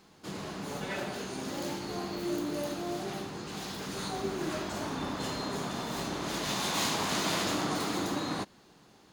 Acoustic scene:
restaurant